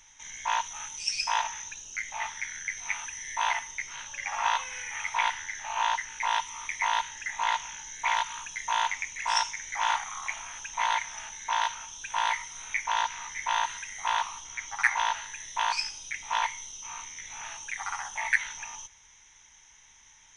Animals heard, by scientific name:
Dendropsophus minutus, Leptodactylus podicipinus, Phyllomedusa sauvagii, Physalaemus albonotatus, Pithecopus azureus, Scinax fuscovarius